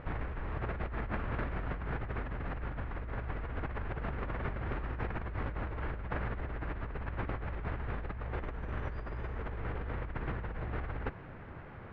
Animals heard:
Black-throated Green Warbler, Brown Creeper